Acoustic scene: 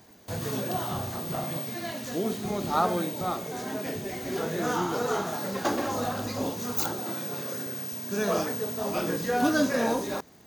crowded indoor